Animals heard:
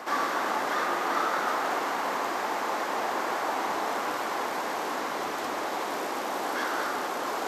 American Crow